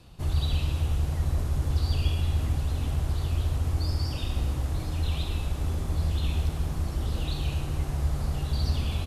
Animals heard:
Red-eyed Vireo